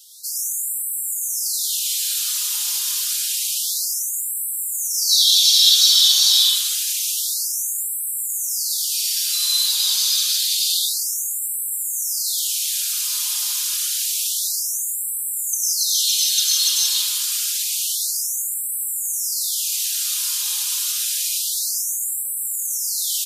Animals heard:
Black-throated Green Warbler, Ovenbird